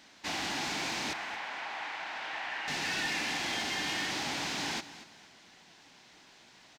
birds in park filtered
various birds in a city park. hipass, noise filtered, normalized
birds, ambience, park, city